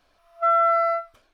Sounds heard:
wind instrument and woodwind instrument, musical instrument, music